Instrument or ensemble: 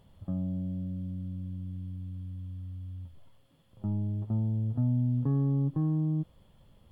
electric guitar